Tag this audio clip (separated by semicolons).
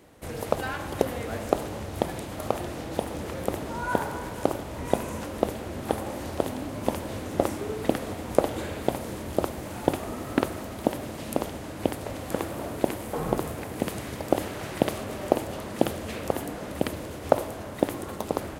steps; energy; shopping; regular; center